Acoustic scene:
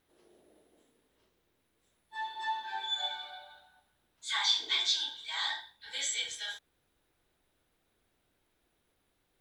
elevator